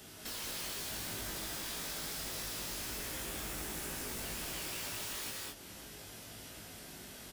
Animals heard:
Chestnut-sided Warbler, Eastern Wood pewee, Mourning Warbler, Ovenbird, Red-eyed Vireo, Scarlet Tanager